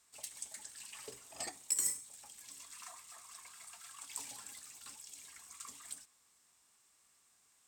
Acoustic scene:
kitchen